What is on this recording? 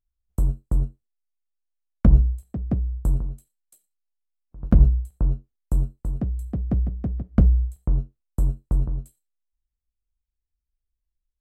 Ambient Groove 013
Produced for ambient music and world beats. Perfect for a foundation beat.
ambient, drum, groove, loops